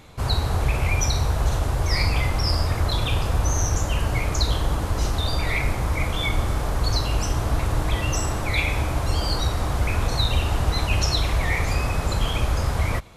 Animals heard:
Gray Catbird, Veery